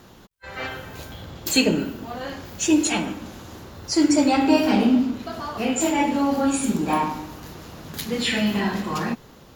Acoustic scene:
subway station